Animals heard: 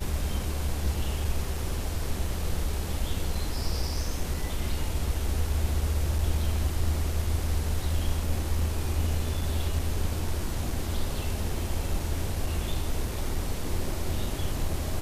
Black-throated Blue Warbler, Hermit Thrush, Red-eyed Vireo